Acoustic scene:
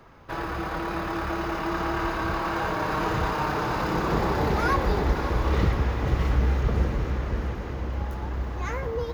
residential area